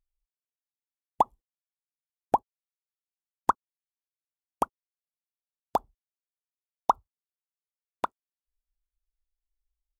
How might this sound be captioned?
Bubbles Pop Mouth Lips Smack
Lips, universal-audio, UA, preamp, Pop, Bubbles, Smack, Mouth, sennheiser, studio-recording, shotgun-mic